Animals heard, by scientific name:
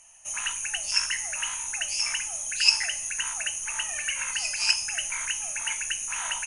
Dendropsophus minutus, Leptodactylus podicipinus, Physalaemus albonotatus, Physalaemus cuvieri, Scinax fuscovarius